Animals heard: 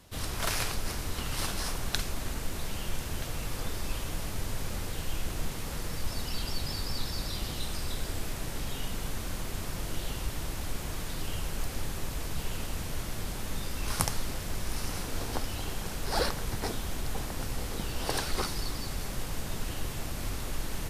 Ovenbird, Red-eyed Vireo, Yellow-rumped Warbler